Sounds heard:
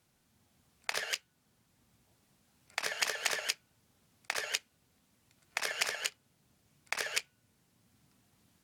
camera, mechanisms